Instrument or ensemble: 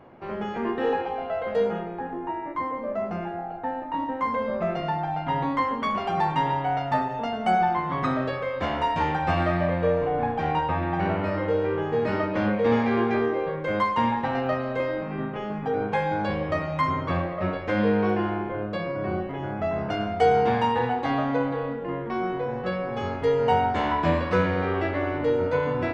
solo piano